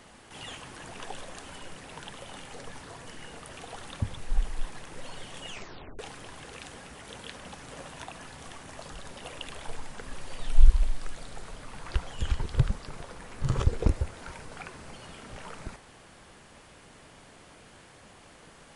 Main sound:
stream or river